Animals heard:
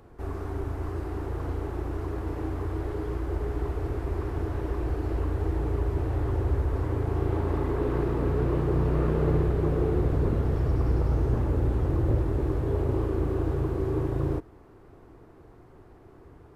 Black-throated Blue Warbler